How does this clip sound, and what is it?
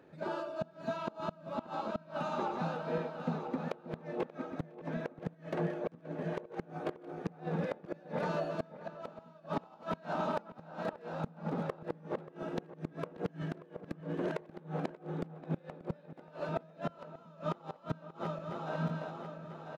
Wedding song
Arabic, Drums, grooup, men